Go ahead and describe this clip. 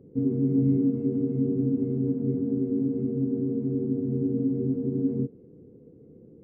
Almost Human Drone Loop
Seamless, ethereal looping drone with a male vocal tone, in the tenor - baritone range.